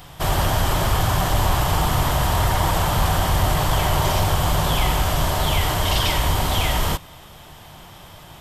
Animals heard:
Northern Cardinal